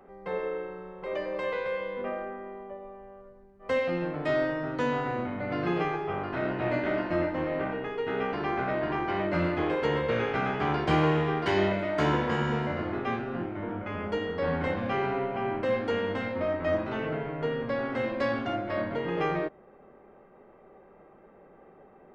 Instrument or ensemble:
solo piano